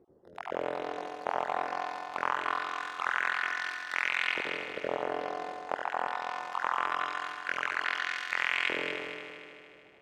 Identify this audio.
These clips are buzzing type audio noise.
Various rhythmic attributes are used to make them unique and original.
Square and Triangle filters were used to create all of the Buzz!
Get a BUZZ!
Artificial, Buzz, Buzzing, Factory, Industrial, Machine, Machinery, Noise